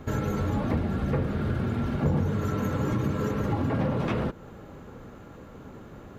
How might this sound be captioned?
A small oil pump in Illinois rumbling and pumping oil. Heavy factory like machinery sound with lots of low end and repetitive clangs and rumbles. Reminds me of the soundscape of David Lynch's Eraserhead. Recorded at very close range with an iPhone 8. Very clean recording with no wind or other background noise.
rumble, oil-pump, heavy, oil-rig, machinery, factory, industrial, motor, machine, derrick